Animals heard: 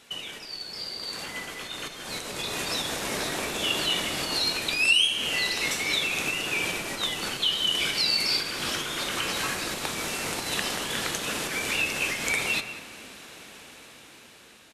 Apapane, Iiwi, Red-billed Leiothrix